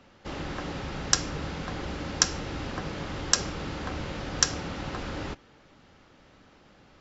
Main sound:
valve